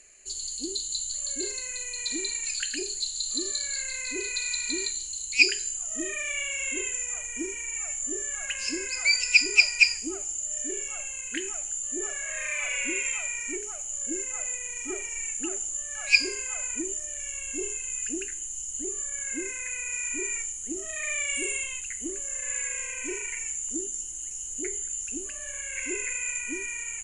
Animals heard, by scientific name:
Dendropsophus minutus, Dendropsophus nanus, Leptodactylus labyrinthicus, Physalaemus albonotatus, Physalaemus cuvieri, Pithecopus azureus